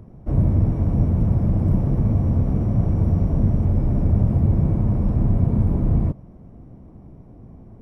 Plane Landing
A very clean recording (no recognizable voices) of the moment a 737 comes in for a landing at Raleigh-Durham International Airport (RDU). You will hear the sound in flight, the landing gear go down, touchdown, and the airplane begin to taxi back to the terminal. At the very MOMENT the flight attendant keys her microphone, I cut the recording. This keeps you legally safe to use this file.
NOTE: Touchdown is at about 55 seconds in...